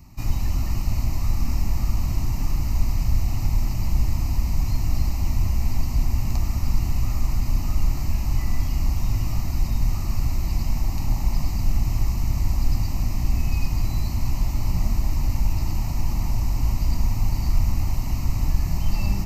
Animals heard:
American Crow, Hermit Thrush, Red Crossbill